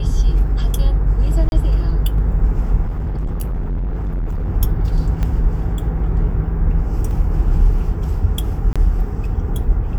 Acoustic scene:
car